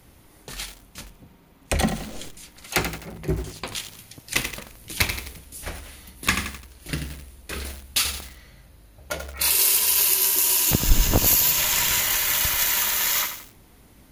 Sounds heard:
door open close, footsteps, running water